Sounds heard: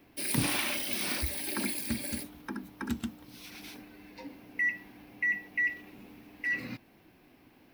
microwave, toilet flushing